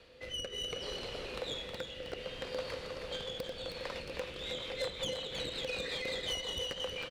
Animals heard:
Hawaii Akepa, Hawaii Amakihi, Iiwi